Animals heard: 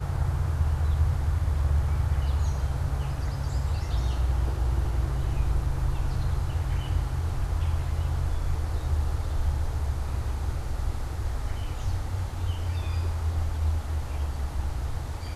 Gray Catbird, Yellow Warbler